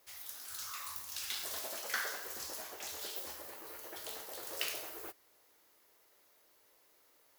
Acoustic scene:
restroom